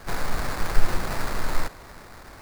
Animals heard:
Red-eyed Vireo